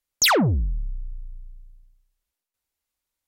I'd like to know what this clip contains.
EH CRASH DRUM57
electro harmonix crash drum
crash, electro, drum, harmonix